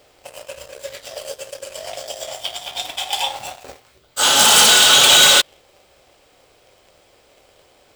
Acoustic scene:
restroom